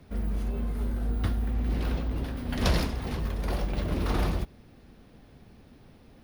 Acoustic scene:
bus